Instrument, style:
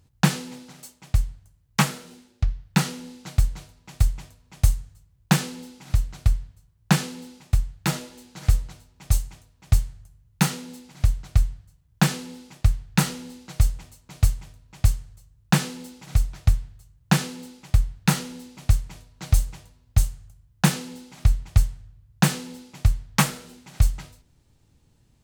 drum kit, hiphop